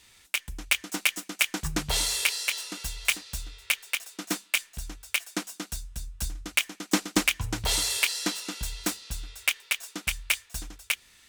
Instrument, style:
drum kit, latin